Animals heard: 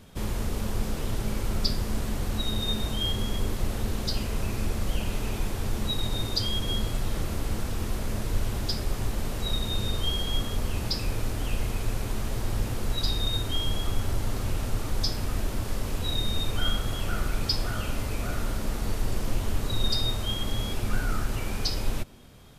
American Crow, American Robin, Black-capped Chickadee, Scarlet Tanager